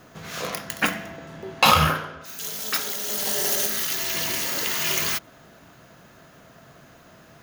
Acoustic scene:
restroom